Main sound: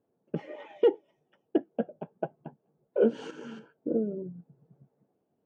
laughter